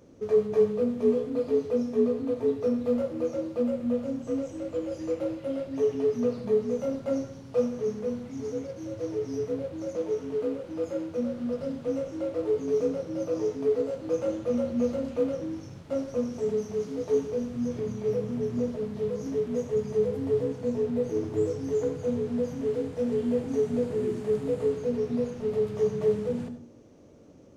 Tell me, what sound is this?
Angklung (xylophone) - Bali
Angklung (traditional Balinese bamboo xylophone) recorded in the Neka garden, Bali, Indonesia
Sundanese, percussion, gamelan, Indonesia, traditional, Asia, angklung, keris, bamboo, Neka, Bali, music, xylophone, field-recording